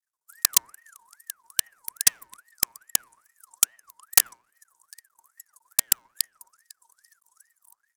An egg is cracked and put into a pan of burning hot oil.
eggs, cooking